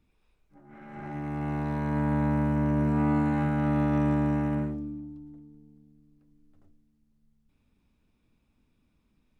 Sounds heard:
bowed string instrument, musical instrument, music